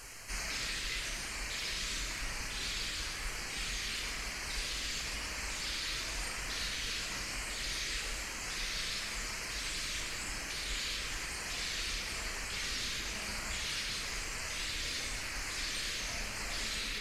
Murmuration edit
This is a recording after the murmuration when all of the starlings descended on a single tree.